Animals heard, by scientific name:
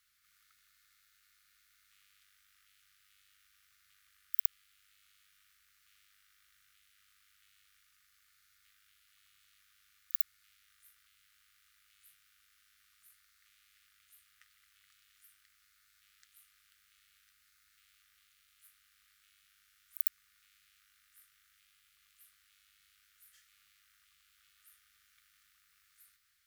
Poecilimon deplanatus